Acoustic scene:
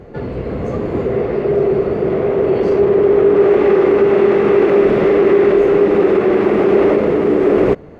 subway